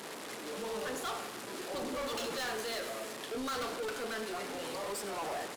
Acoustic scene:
restaurant